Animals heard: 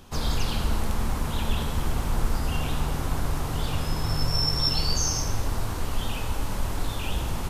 Black-throated Green Warbler, Ovenbird, Red-eyed Vireo